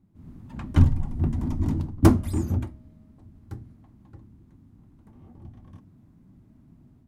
Turning door handle
As soon as I got back home I decided to record some more sounds for dare-12. These are sounds of my house that I have been wanting to record for a long time.
This is the sound of slowly turning the door handle on a door in my house. It can make quite an irritating squeaking sound. I turned the door handle much slower than I normally would for maximum effect.
Recorded with a handheld Zoom H1. 10cm away from the door handle, using the recorder's built in mics.